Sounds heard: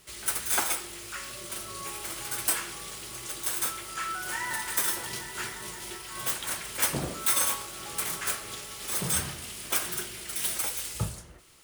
cutlery dishes, phone ringing, running water